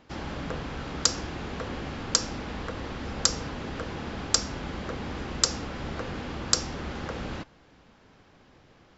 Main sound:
valve